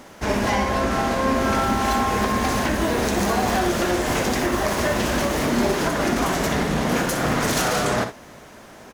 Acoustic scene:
subway